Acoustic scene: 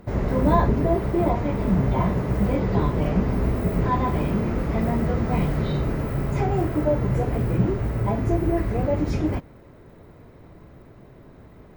bus